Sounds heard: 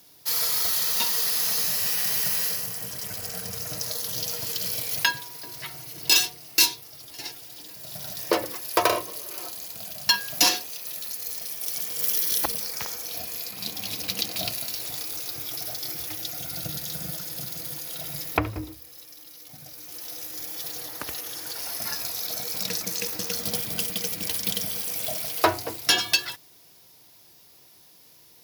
cutlery dishes, running water